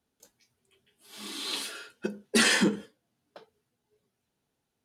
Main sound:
sneeze